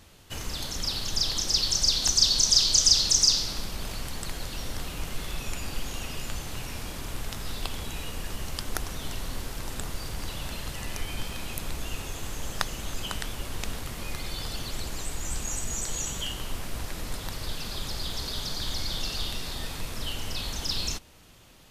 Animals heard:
American Robin, Black-and-white Warbler, Brown Creeper, Chestnut-sided Warbler, Ovenbird, Wood Thrush